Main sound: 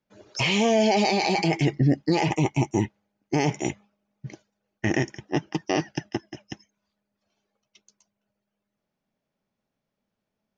laughter